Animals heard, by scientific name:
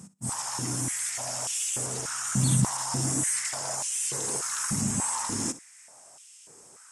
Amphipsalta zelandica